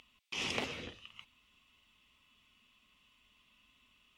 A fast rolling chair rolling on a wooden floor.
{"fr":"Chaise de bureau rapide","desc":"Une chaise à roulettes roulant rapidement sur du parquet.","tags":"chaise bureau roulettes rouler roues"}